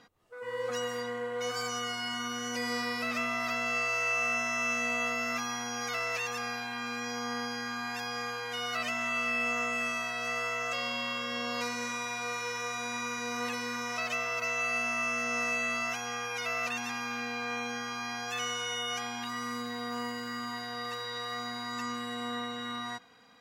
BAG PIPES AMAZING GRACE 2
Mono recording, bagpipes. Recorded with a Shure SM81, Tascam 70d and sweetened in Adobe Audition. Piper turned and walked away at the end of this recording, to match police & fire funerals.
amazing, bagpipes, funeral, grace